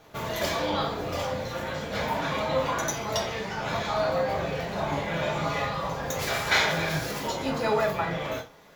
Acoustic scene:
restaurant